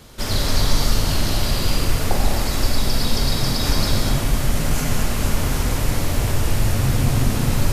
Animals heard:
Northern Waterthrush, Ovenbird